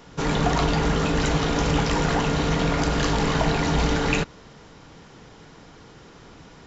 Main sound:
pump